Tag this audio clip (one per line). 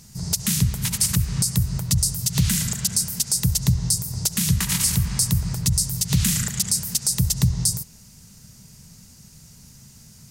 loop
beat
128bpm
140bpm
electro
glitch
110bpm
dance
dubstep
club
free
trance